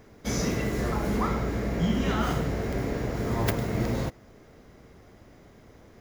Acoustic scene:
cafe